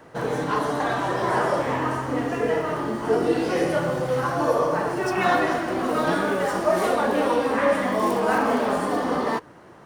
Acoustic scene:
crowded indoor